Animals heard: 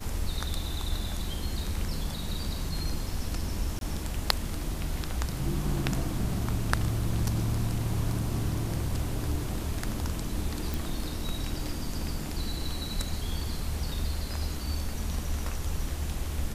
Winter Wren